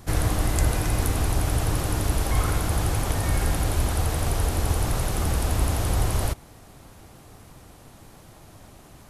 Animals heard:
Red-bellied Woodpecker